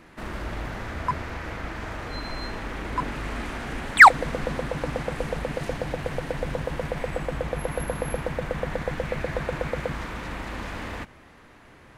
Crosswalk "go" sound
Dublin 2018